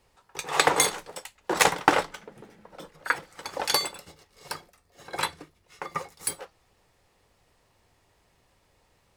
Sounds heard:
tools